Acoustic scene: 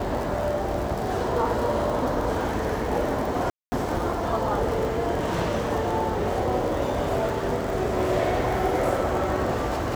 crowded indoor